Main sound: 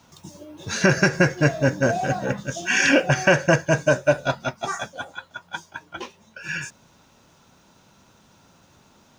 laughter